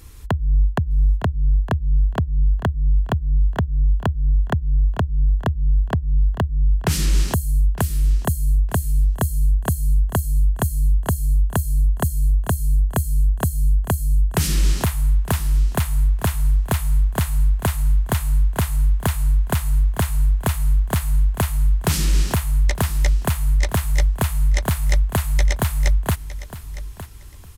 Big Room Drums 128bpm G 16 bars
Took a few samples and put them together... first just a simple bass kick in the tone G, then a ride, then a clap and a percussion beat.
Made in FL studio 11 Recorded with Edison.
128bpm, bass, drum, hard, sub, dance, 16bars, kick, bigroom